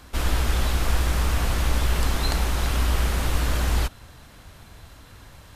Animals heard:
Ovenbird, Yellow-bellied Flycatcher